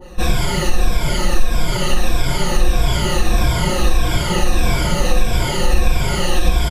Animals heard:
Scarlet Tanager